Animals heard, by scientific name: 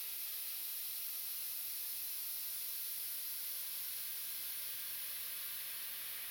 Neoconocephalus retusus